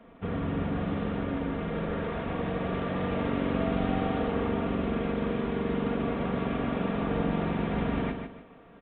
lawn care
A landscape crew manicuring the 2-foot-wide strip of grass in front of my apartment building. Once they are done, they pack up.
field-recording, noise, ambient, city, grass, mower, lawn, cityscape